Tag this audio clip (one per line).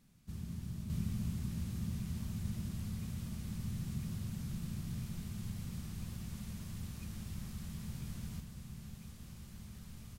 frighten
horrorstinger